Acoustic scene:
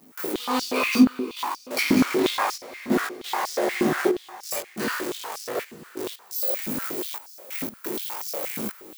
elevator